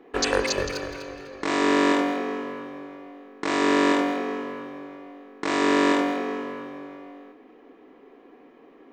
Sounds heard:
alarm